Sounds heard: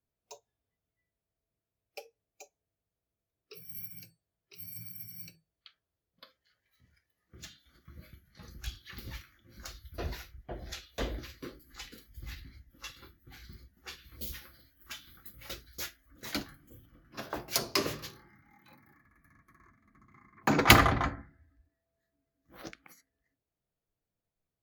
bell ringing, door open close, footsteps, light switch